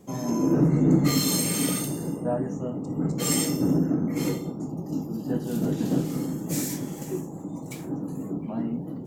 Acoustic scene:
subway